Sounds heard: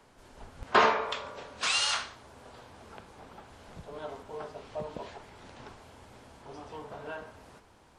hammer, drill, power tool, tools